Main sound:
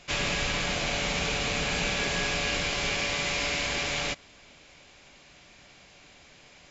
pump